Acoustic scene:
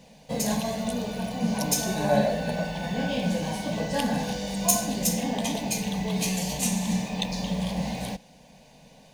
restaurant